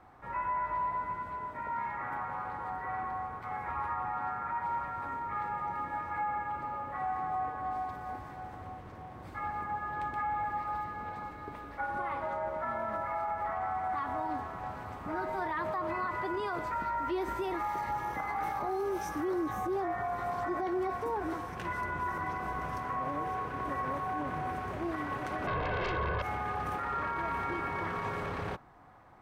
walking in a street in guimaraes portugal with microphones in my ears.